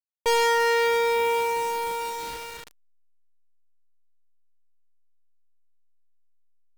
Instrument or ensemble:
harpsichord